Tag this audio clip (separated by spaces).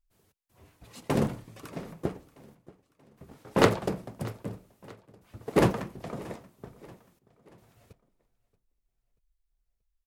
cardboard debris drop